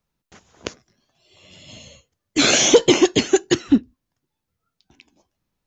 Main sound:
cough